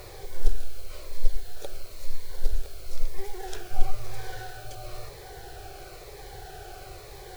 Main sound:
mosquito